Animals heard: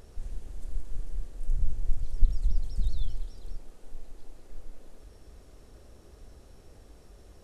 Hawaii Amakihi